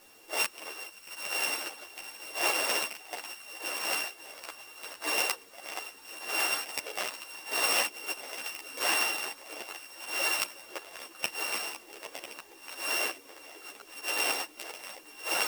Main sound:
footsteps